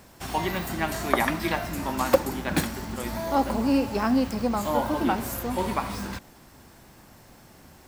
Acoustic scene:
restaurant